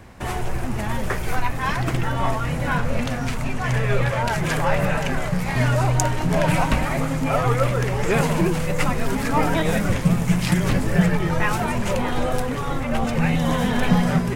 A soundwalk through the Marin County Farmer's Market in San Rafael, California, in August 2006. Features lively voices, background music, ambient crowd sounds, and some distinguishable conversations. Stereo; recorded with Neumann KM-84 on a Fostex.